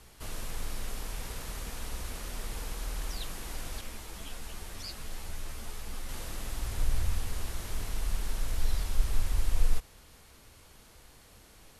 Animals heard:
Eurasian Skylark, Hawaii Amakihi